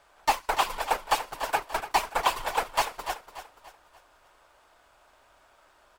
140 BPM
Hardbass
Hardstyle